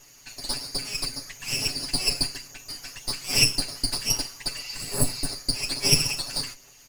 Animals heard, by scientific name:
Dendropsophus minutus, Dendropsophus nanus, Leptodactylus podicipinus, Scinax fuscovarius